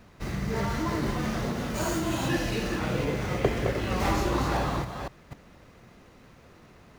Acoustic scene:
cafe